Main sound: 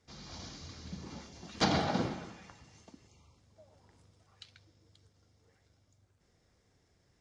truck